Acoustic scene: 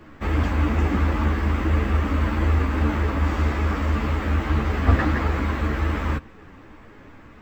residential area